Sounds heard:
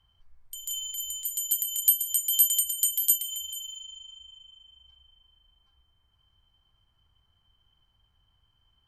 bell